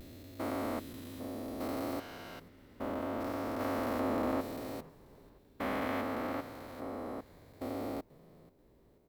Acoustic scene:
kitchen